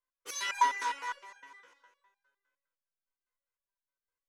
Magic Burst3
Made in Audacity using some wood breaking, and partially my voice, added delay, and added partial reverb.
spell, magic, sparkle